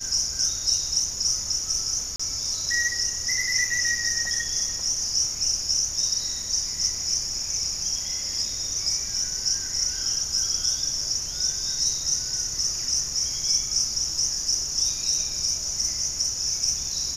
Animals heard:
Black-faced Antthrush, Collared Trogon, Fasciated Antshrike, Hauxwell's Thrush, Piratic Flycatcher, Pygmy Antwren, Undulated Tinamou, Yellow-margined Flycatcher, unidentified bird